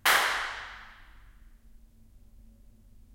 Clap at One Church Hall 10
Clapping in echoey spots to capture the impulse-response. You can map the contours to make your own convolution reverbs